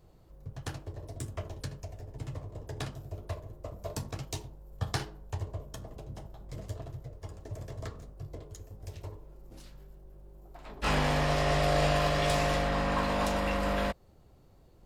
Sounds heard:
coffee machine, keyboard typing